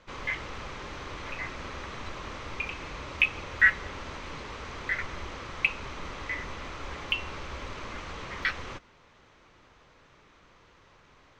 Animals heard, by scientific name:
Boana bischoffi, Sphaenorhynchus surdus